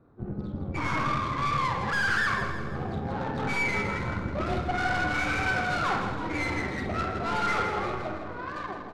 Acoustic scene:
residential area